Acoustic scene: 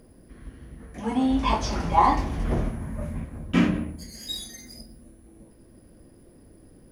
elevator